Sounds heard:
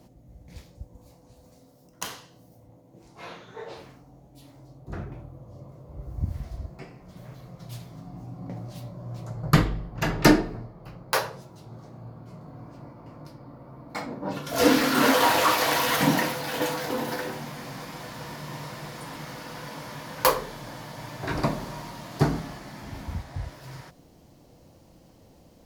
door open close, footsteps, light switch, toilet flushing